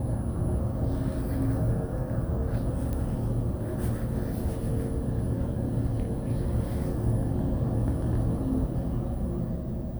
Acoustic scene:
elevator